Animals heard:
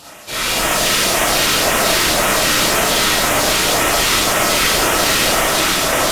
Hermit Thrush, Yellow-bellied Flycatcher